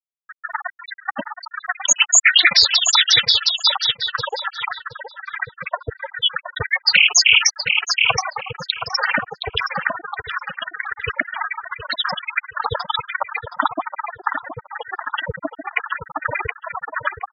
20070504.Sierra.stream.02
A stream in Sierra Morena (S Spain), bird calls (Nightingale) in background
field-recording, nature, stream, water